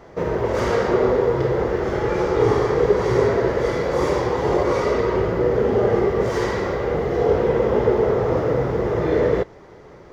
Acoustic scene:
restaurant